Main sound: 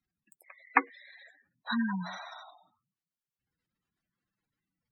sigh